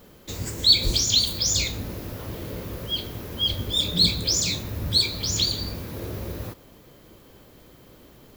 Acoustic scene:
park